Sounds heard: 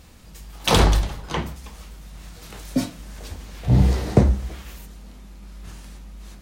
window open close